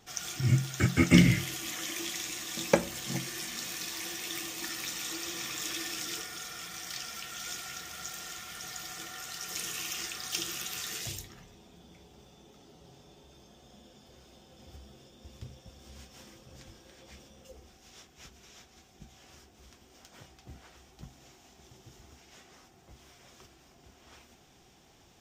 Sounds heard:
running water